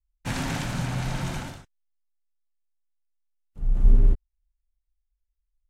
jf Automobile Sequence-Nissan Xterra
An automobile sequence, Nissan: door, keys, beeps, ignition, gear, driving away, driving, arrival, stop, e-brake, door open, door close, alarm beep.
ignition, alarm-beep, gear, arrival, beeps, alarm, driving, car, automobile, emergency-brake, xterra, stop, nissan